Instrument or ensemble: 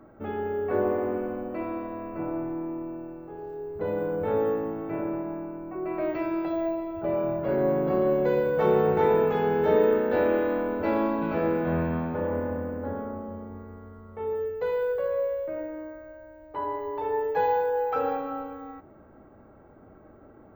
solo piano